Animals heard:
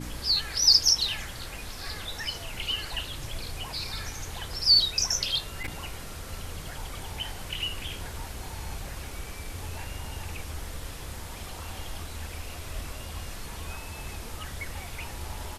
Brimstone Canary, Common Bulbul